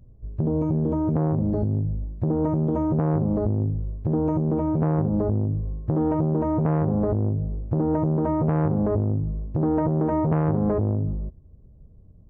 Ableton sound created with a few effects.
ableton, dance, dub, loop, organ, synth, techno